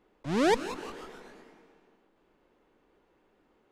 Synth magic power rise buff pitch up
buff, magic, pitch, power, rise, Synth, up